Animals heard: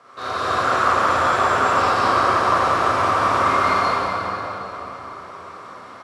Red-winged Blackbird, Song Sparrow